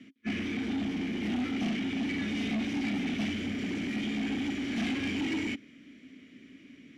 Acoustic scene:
cafe